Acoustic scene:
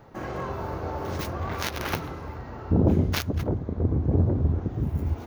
street